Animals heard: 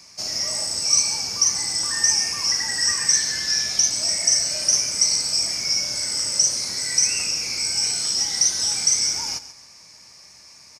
Black-faced Antthrush, Black-tailed Trogon, Dusky-capped Greenlet, Dusky-throated Antshrike, Hauxwell's Thrush, Long-billed Woodcreeper, Paradise Tanager, Plumbeous Pigeon, Spot-winged Antshrike